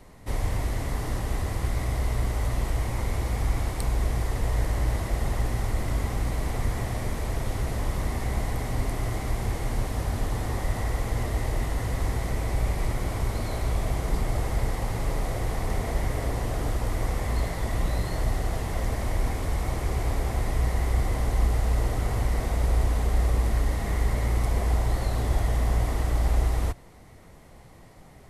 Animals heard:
Eastern Wood-Pewee